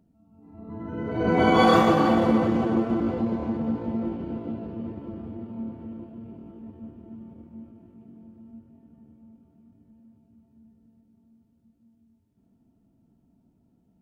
harp band filtered sample remix